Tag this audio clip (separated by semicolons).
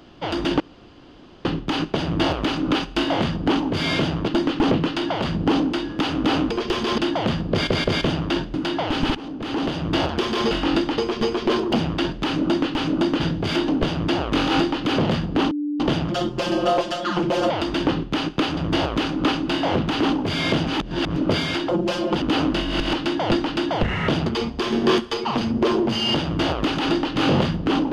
drums; drumloop; beat; cleaner; breakbeat; quantized; groovy; drum-loop; rubbish